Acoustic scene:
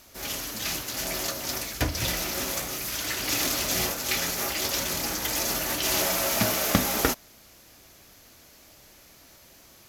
kitchen